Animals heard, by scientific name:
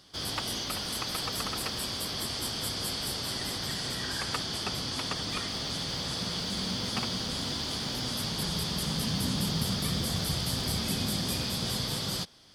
Yoyetta celis